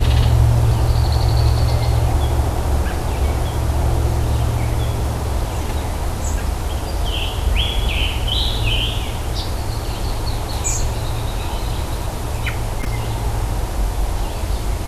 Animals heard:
American Robin, Red-winged Blackbird, Scarlet Tanager, unidentified bird